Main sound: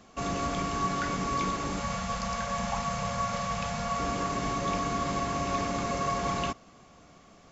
pump